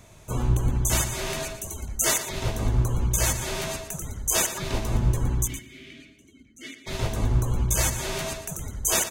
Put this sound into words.
Hard Hip Hop beat made from various recently uploaded free sounds.
173164 - Bliss bass kicks
173163 - Bliss Hard Snares
172976 - Bliss - Bass stabs
173003 - puniho tape recorder
beat, breakbeat, tape, dance, bpm, percussion, sequence, 105bpm, hard, 105-bpm, retro, loop, hiss